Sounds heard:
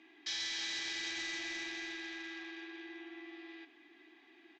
crash cymbal, cymbal, percussion, musical instrument, music